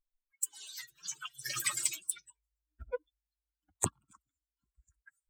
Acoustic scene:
kitchen